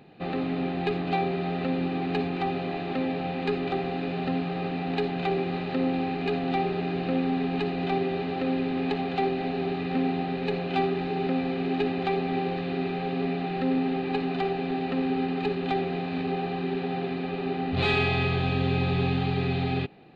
Direct recording of my Jackson SL-3 Soloist electric guitar through a Line 6 Pod X3, using its internal reverb effects. (Large Hall reverb with decay at 99%, or maybe even 100% for that endless washed out effect)